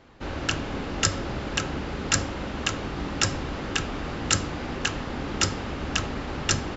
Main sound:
valve